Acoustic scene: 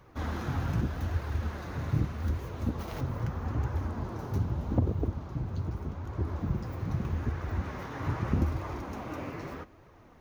street